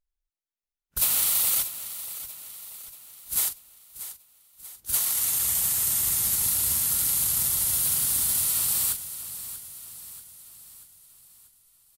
Household - Aerosol -Can - Spray
Close up recording of multiple deodorant sprays
Aerosol, air, burst, can, deodorant, spray, spraycan